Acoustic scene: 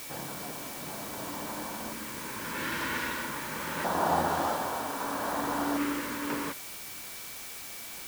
street